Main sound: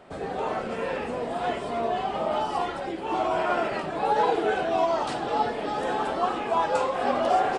shout